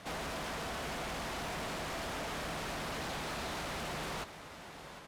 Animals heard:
Ovenbird